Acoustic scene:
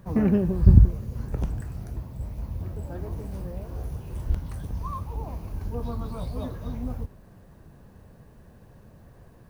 park